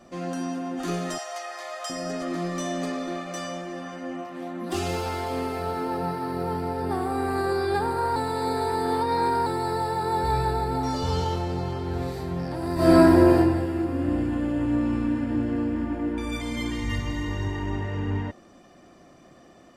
Thanx to digifishmusic!